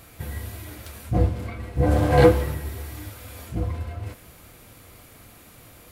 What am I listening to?
Evil Machine Loop 00
A weird and low pitched mechanical loop sound to be used in horror games. Useful for evil machines running endlessly, tormenting the world og peace and goodness.
ambience, epic, fantasy, fear, frightening, frightful, game, gamedev, gamedeveloping, games, gaming, horror, indiedev, indiegamedev, loop, rpg, scary, sfx, terrifying, video-game, videogames